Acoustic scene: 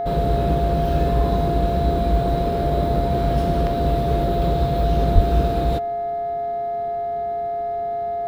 subway station